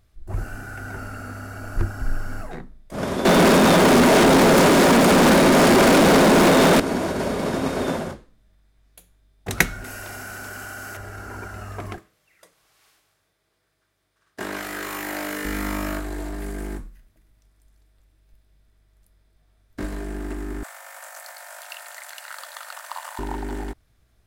Espresso Machine (Automatic)
Recording of an espresso machine from my office. Unedited. Shot with a Zoom H1.
machine, brew, coffee, espresso, expresso, maker